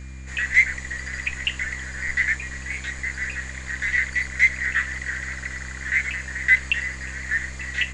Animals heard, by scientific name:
Boana bischoffi, Sphaenorhynchus surdus